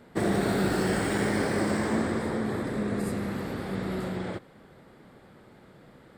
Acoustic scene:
street